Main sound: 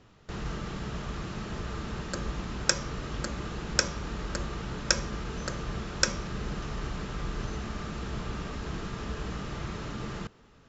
valve